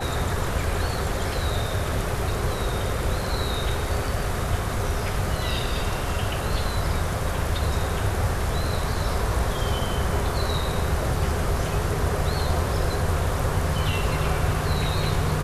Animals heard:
Eastern Phoebe, Red-winged Blackbird